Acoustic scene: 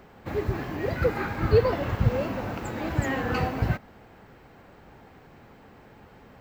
park